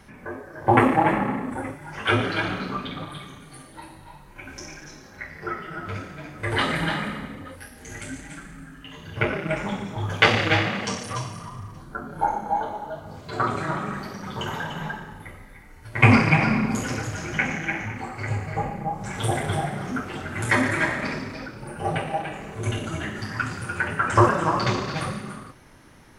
water in hell
Gently shaking a big bottle of water. processing: echo, reverb.
hell, water